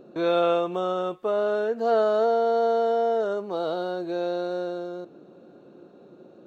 Vocal-GMPDMG
This is a very short phrase for a Hindustani raag that I recorded for my audio signal processing class. The notes are far from perfect but they should be the equivalents of F3 F# G# A# F# F.
Classical, Indian, Khamaj, Raag, Vocal